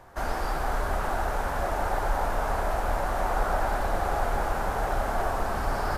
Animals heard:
Brown Creeper, Pine Warbler